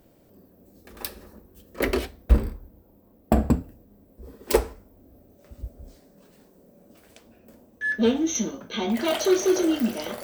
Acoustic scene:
kitchen